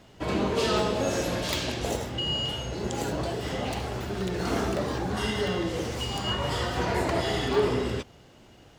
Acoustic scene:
restaurant